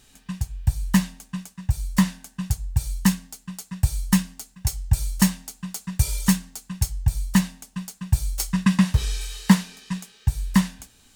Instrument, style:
drum kit, funk